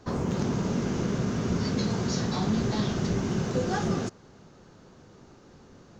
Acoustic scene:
subway